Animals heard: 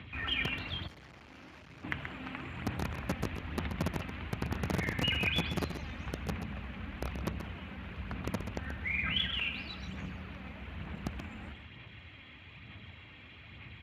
Black-throated Green Warbler, Blackburnian Warbler, Swainson's Thrush